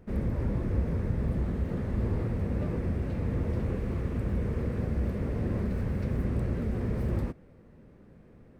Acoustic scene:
subway